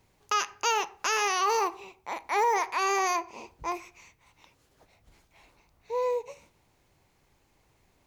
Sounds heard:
speech, human voice